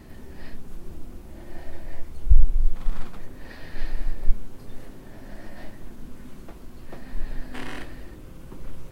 Creaking wooden floor and heavy breathing
Me walking on a creaky wooden floor with soft shoes, also with added heavy breathing. I used this for a tense ghost-hunting scene where they were slowly exploring a dark room. Recorded on H4N.
breathing, creaking